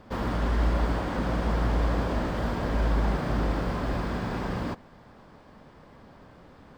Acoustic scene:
residential area